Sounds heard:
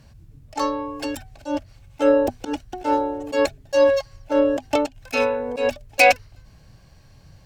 plucked string instrument, musical instrument, music